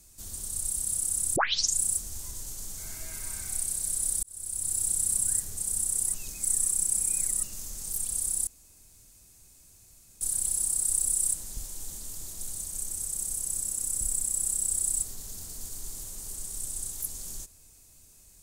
Louka cvrcci-Meadow with crickets
crickets, day, Meadow, sheep, summer